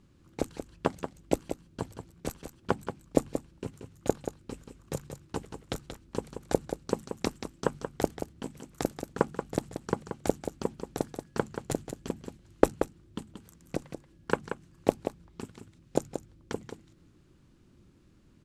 Nome da fonte sonora: andando de bota .
Efeito sonoro gravado nos estúdios de áudio da Universidade Anhembi Morumbi para a disciplina "Captação e Edição de áudio" do cruso de Rádio, Televisão e internet pelos estudantes:Cecília Costa Danielle Badeca Geovana Roman Tarcisio Clementino Victor Augusto.
Trabalho orientado pelo Prof. Felipe Merker Castellani.
bota, rtv, passos